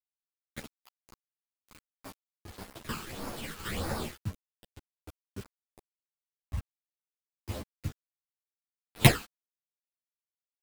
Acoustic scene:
kitchen